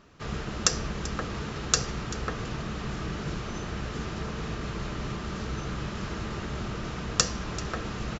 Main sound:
valve